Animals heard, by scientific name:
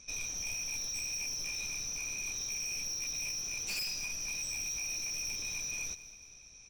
Dendropsophus minutus